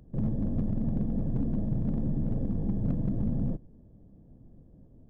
a generator failing